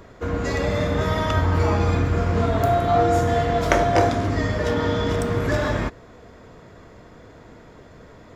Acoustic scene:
restaurant